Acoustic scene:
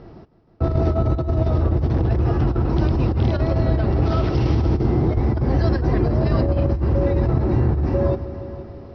car